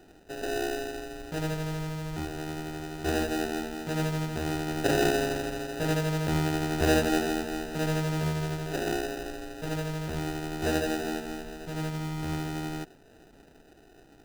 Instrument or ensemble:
solo piano